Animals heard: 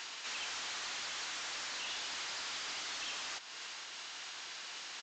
Red-eyed Vireo